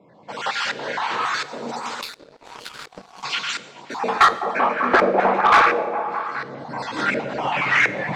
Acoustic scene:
restroom